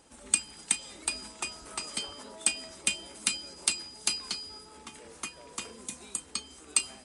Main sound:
hammer